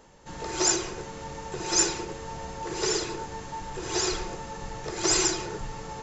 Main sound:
slide rail